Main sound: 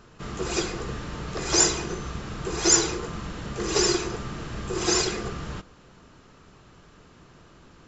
slide rail